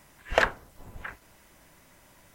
Door Open
open, opening